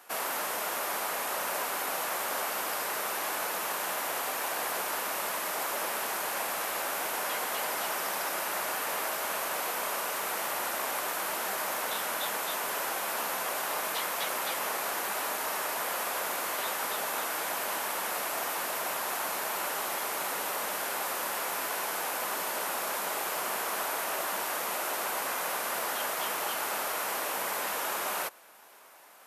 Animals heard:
Dark-eyed Junco